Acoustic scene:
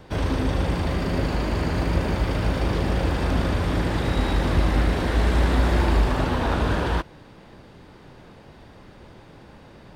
street